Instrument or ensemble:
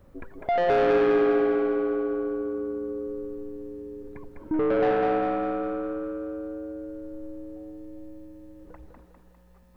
electric guitar